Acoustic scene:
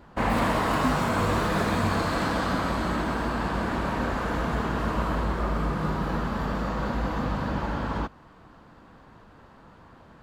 street